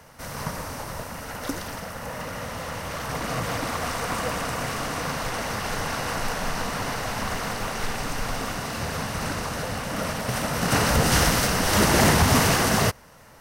Ocean waves at Point Reyes. Edited as a loop.
beach, close, field-recording, loop, ocean, Point-Reyes, sea, seashore, slosh, splash, stereo, water, waves, wet